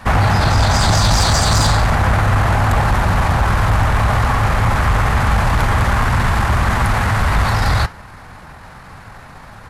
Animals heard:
Common Yellowthroat, Ovenbird